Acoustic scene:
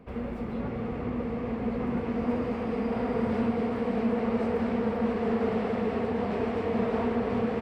subway